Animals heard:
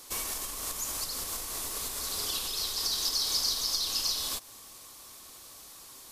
Hermit Thrush, Ovenbird, Red-eyed Vireo